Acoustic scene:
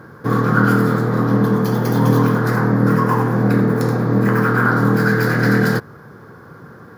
restroom